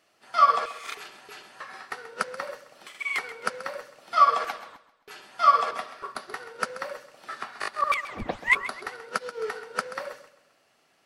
- REC 190bpm 2020-08-23 02.24.09
amen, beats, breaks, drum